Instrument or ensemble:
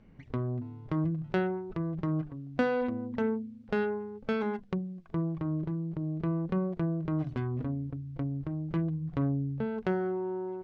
acoustic guitar